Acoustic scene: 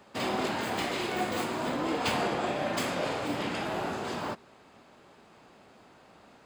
restaurant